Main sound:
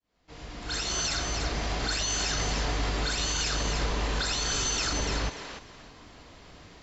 slide rail